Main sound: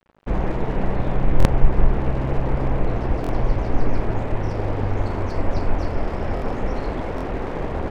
car